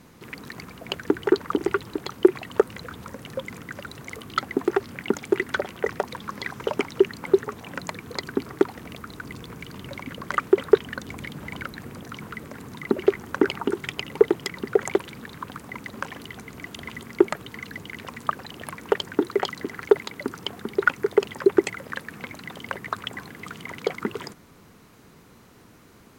WATRMisc glacier melting and trickling through some rocks TK SASSMKH8020
Ice melting and trickling through some rocks at the edge of a glacier. At the end there is some rockfall happening in the distance.
Microphones: Sennheiser MKH 8020 in SASS
Recorder: Zaxcom Maxx